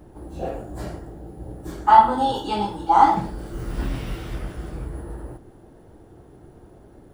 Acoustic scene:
elevator